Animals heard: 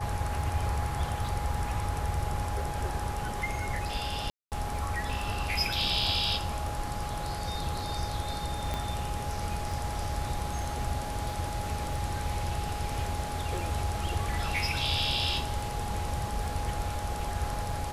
American Robin, Common Yellowthroat, Red-winged Blackbird, Song Sparrow